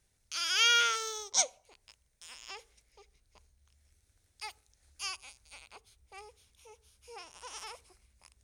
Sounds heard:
crying and sobbing, human voice